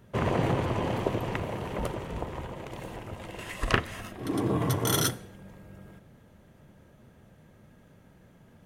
pour-out
The sound from the water will burn well and pour out.
mono, field-recording, water